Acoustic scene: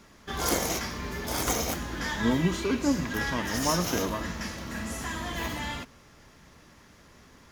restaurant